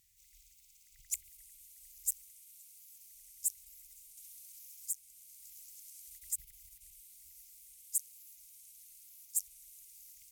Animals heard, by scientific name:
Psorodonotus macedonicus